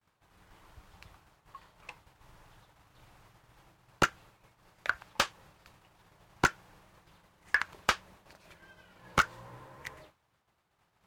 Base Lid Make-up
Another variation of a foundation bottle's lid being popped on and being taken off.
Close, Container, Girl, Hands, Hollow, Make-Up, Open, OWI, Plastic, Pop, Snap, Unique